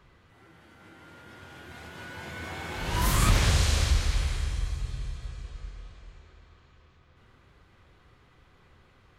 Scary Hits & Risers 002
cluster, effect, freaky, fx, hit, hollywood, movie, riser, scary, sound, sounddesign, soundeffect